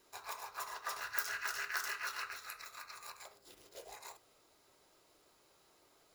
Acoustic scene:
restroom